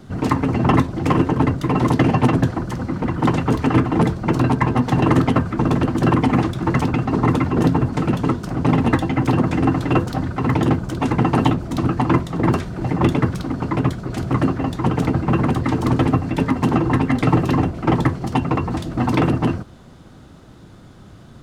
SE MACHINES MILL's mechanism 06 - other perspective
One of the machines in watermill.
rec equipment - MKH 416, Tascam DR-680
factory, industrial, machine, machinery, mill